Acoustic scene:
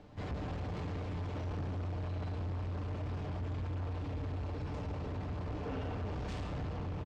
subway station